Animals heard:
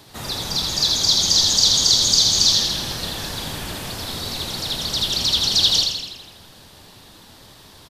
Hermit Thrush, Ovenbird